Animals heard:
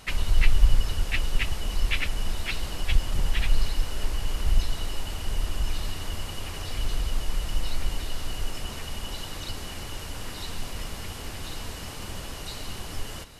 Black-headed Saltator, House Wren